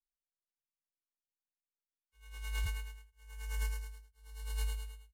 Levitating FX
Made on FM8 with some volume envelopes!! Directly synthesized, not layered.
FX, Imaging, Machine, Sci-Fi